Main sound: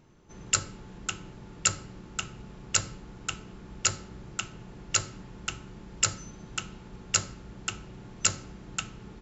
valve